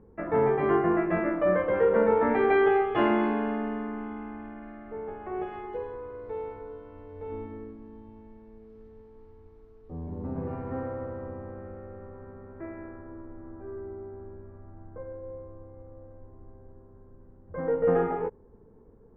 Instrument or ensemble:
solo piano